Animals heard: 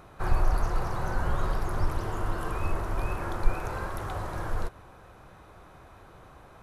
Canada Goose, Tufted Titmouse